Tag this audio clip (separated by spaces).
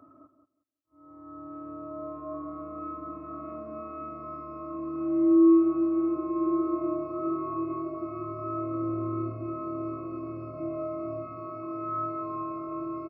Zebra glassy metallic synthesized soundscape